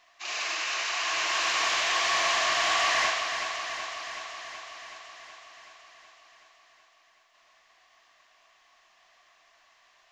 This was the begin with a brush in our dirty old room of our radio-station :D